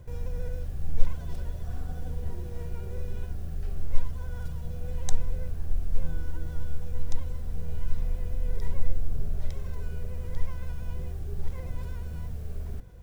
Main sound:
mosquito